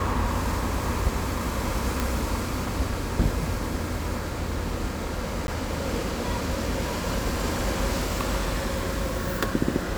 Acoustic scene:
street